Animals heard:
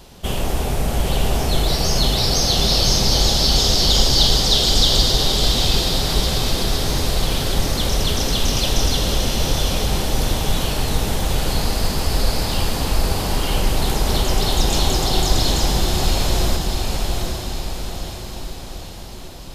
Black-throated Blue Warbler, Common Yellowthroat, Eastern Wood pewee, Ovenbird, Pine Warbler, Red-eyed Vireo